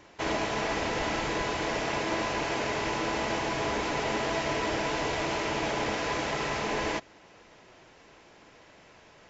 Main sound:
fan